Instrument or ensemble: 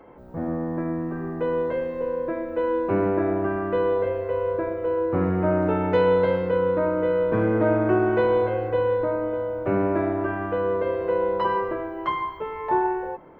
solo piano